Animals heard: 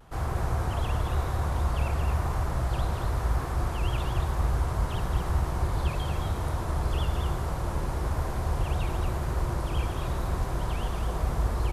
Red-eyed Vireo